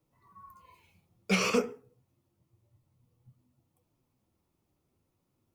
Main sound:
cough